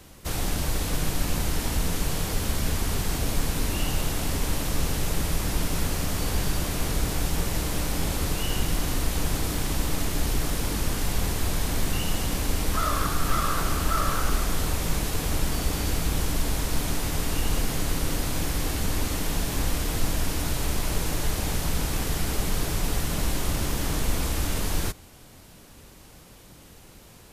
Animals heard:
American Crow, Black-throated Green Warbler